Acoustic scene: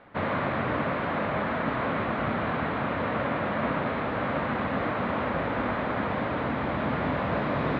street